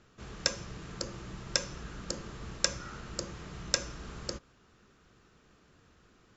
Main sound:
valve